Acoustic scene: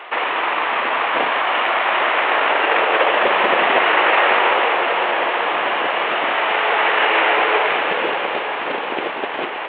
street